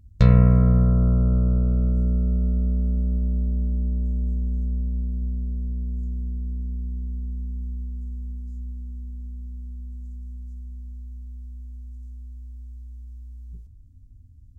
TUNE electric bass
note, pcm